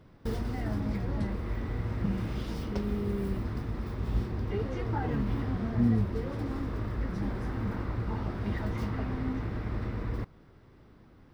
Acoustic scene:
bus